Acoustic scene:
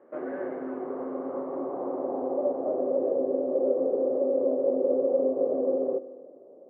subway